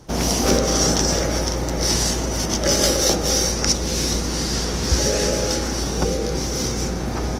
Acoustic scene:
subway station